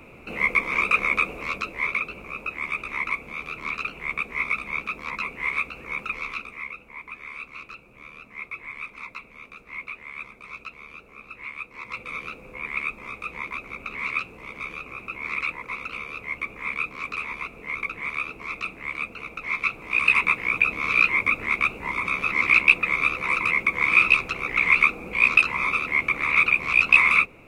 sherman frogs 06 04mar2010
Recorded March 4th, 2010, just after sunset.
frogs, california, sherman-island, ambient